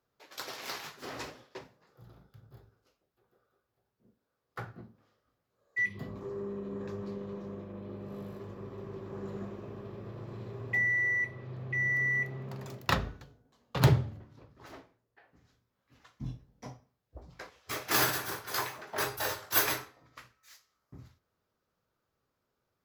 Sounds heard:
cutlery dishes, footsteps, microwave